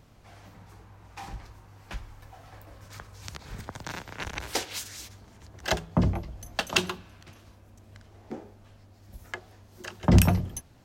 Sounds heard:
door open close, footsteps, keychain